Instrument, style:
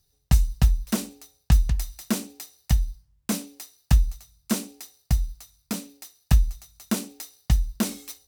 drum kit, rock